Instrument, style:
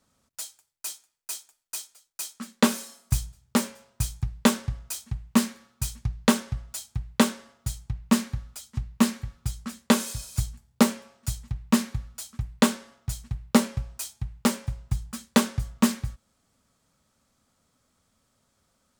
drum kit, pop